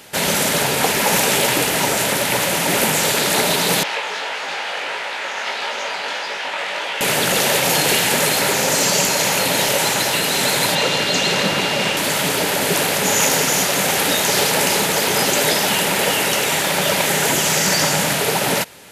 heavy stream with birds
stream, forest, park, birds, water, nature